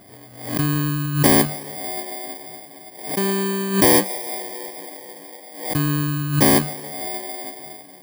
Upbeat Pop Guitar Surfy Vibe [93bpm] [D Major]
free, melodic, rock, beach, guitar, electric, upbeat, loop, pop, surf, rnb